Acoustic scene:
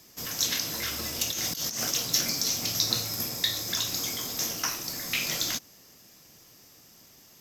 restroom